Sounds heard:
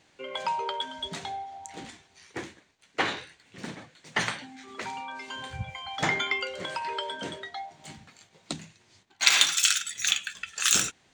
footsteps, keychain, phone ringing